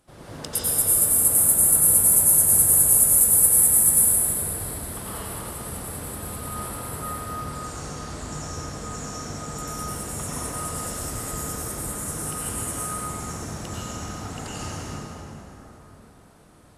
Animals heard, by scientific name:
Yoyetta celis